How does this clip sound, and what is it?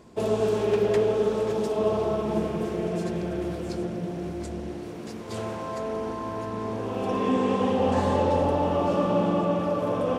21 08 08-19 00-Coro monjes montserrat
A very nice present to all the visitors of the Moreneta’s Monatery: a choir of fifteen monks singing with a little church organ. Their voices, very good synchronized, solemn, filled sound, and we can’t distinguish the real ones, from the reverberated ones. From time to time, some tourists move around making noises: clothes brushing, some voices, babies crying, coughs, some camera flashing, hits at the stairs, some door opening… But at the end, and above all this kind of noises, the solemn sing of the monks wins the battle and all we hear is that king of lullaby that wrap us up and fills the soundscape.
barcelona, monks, montserrat, singing, spain